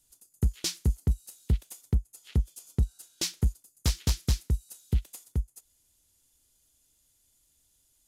house drum sample